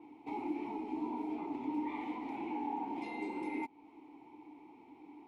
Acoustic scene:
subway station